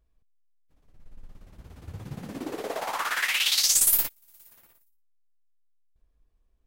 Percusive Noise Riser
Gated noise filter sweep FX with a delay slap. Good for phrasing and transitions.
[BPM: ]
[Key: Noise]